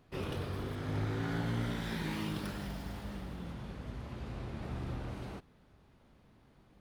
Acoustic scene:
street